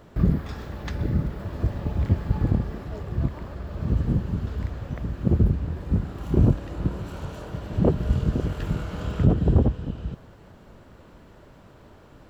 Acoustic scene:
street